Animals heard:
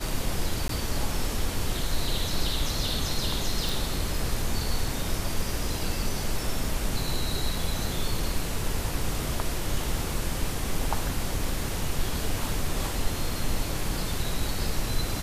Ovenbird, Winter Wren